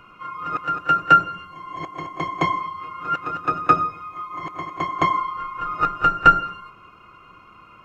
a processed piano loop from a horror film i scored; made with Native Instruments Kontakt and Adobe Audition
electronic, piano, sequence, loop, processed, eerie